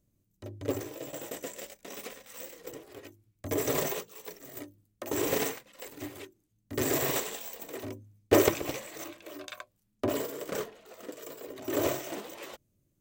Chain Drum
garcia, chain